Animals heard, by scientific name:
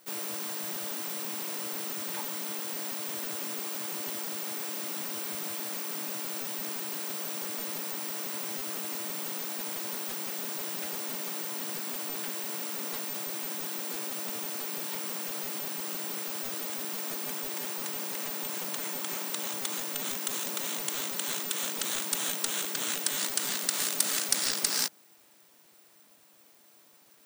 Chorthippus mollis